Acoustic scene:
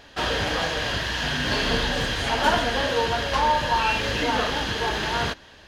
cafe